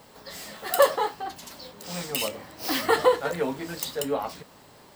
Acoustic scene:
restaurant